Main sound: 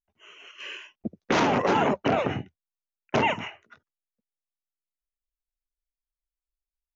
cough